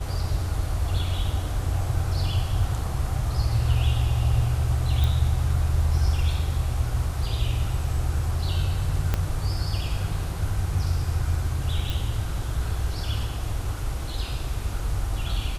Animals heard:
Red-eyed Vireo